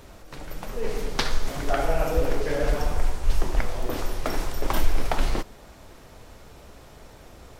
stairs environment
sound environment of stairs in the UPF Poblenou library, where you can hear several persons up stairs and down stairs.
UPF-CS13, environment, stairs, campus-upf, library